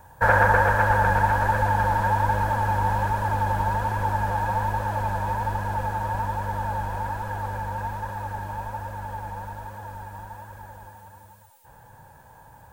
Nero Loop 23 - 120bpm
Distorted, Nero, 120bpm, Loop, Percussion